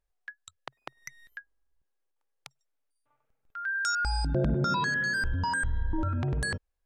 A recording I made with VCV Rack.
aleatoric, digital, percussion, percussive, random, randomness, sparse, synth, synthesizer